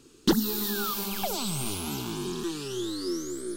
LEAD IN
techno noise space scooter
noise, techno